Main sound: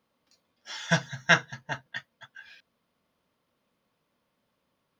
laughter